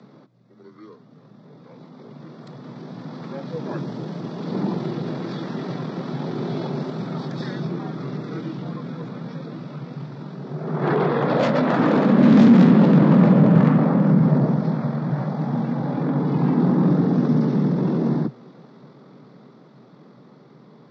Gripen flypast5
Fly, Past